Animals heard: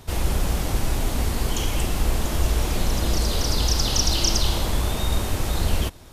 Eastern Wood pewee, Ovenbird, Red-eyed Vireo